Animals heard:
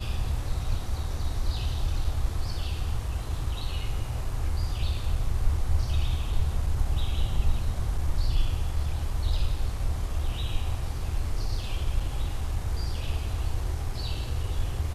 Ovenbird, Red-eyed Vireo